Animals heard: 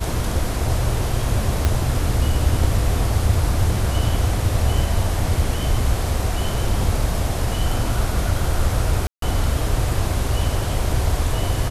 American Crow